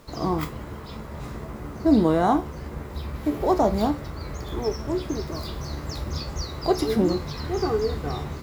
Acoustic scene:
park